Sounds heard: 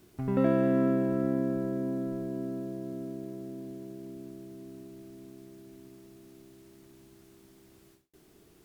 guitar, plucked string instrument, musical instrument, music